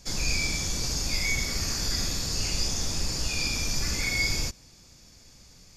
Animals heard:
Hauxwell's Thrush, unidentified bird